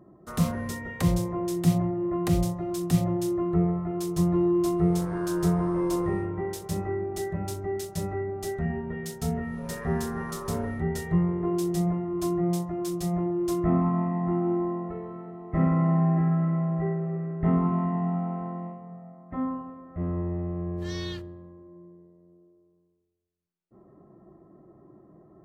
Stepper - Piano Music with drums and a cow
There's Moos and drums and piano in this music.
Loop version available too.
Cheers!
cow, moo, bgm, game, happy, rubbish, end, humor, bright, reverb, music, finalize